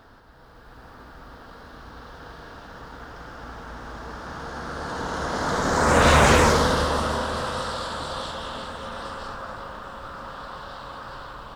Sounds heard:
car passing by, car, motor vehicle (road), vehicle